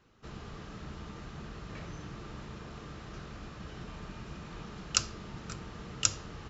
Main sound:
valve